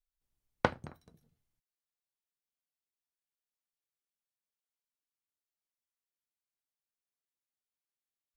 OWI GlassBottle dropping
glass bottle dropping